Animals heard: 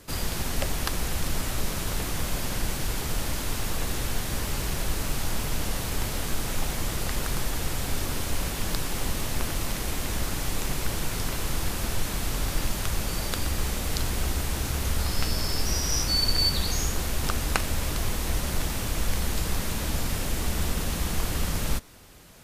Black-throated Green Warbler